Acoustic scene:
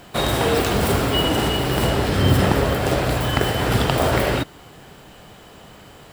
subway station